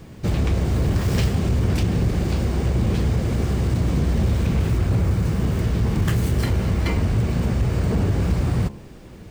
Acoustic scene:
subway